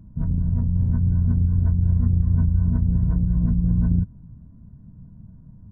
Typical ambient music often found in surreal gallery exhibitions or pretentious art films. Kept it low quality on purpose to further enhance the rawness.
ambient, low, cruel, bass, dark, exhibition, gallery, art